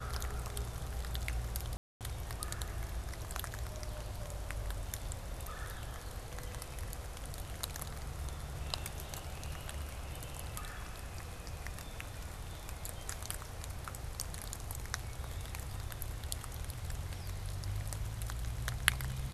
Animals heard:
American Crow, Great Crested Flycatcher, Red-bellied Woodpecker, Wood Duck